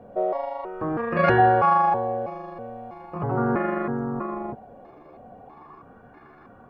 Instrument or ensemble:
solo piano